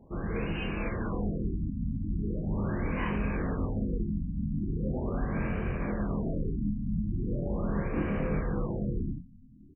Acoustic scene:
subway